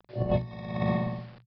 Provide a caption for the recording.
A 8 bit game entrance.
Created With FL Studio, used Sylenth1, and some others effects plugins.
logo, entrance, 8bit, game